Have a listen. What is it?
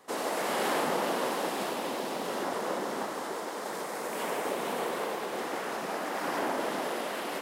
Sound of waves on the Black Sea coast.
Recorded by ZOOM H1 recorder.
Mastering by Logic Pro X.
The Black Sea is a marginal mediterranean sea of the Atlantic Ocean lying between Europe and Asia; east of the Balkan Peninsula (Southeast Europe), south of the East European Plain in Eastern Europe, west of the Caucasus, and north of Anatolia in Western Asia. It is supplied by major rivers, principally the Danube, Dnieper, and Don. The watersheds of many countries drain into the sea beyond the six that share its coast.
The Black Sea ultimately drains into the Mediterranean Sea, via the Turkish Straits and the Aegean Sea. The Bosporus Strait connects it to the small Sea of Marmara which in turn is connected to the Aegean Sea via the Strait of the Dardanelles. To the north, the Black Sea is connected to the Sea of Azov by the Kerch Strait.
beach, black, coast, gale, littoral, natural, nature, ocean, riparian, riverine, riverside, sea, seaboard, seashore, seaside, shore, storm, water, waves, weather, wind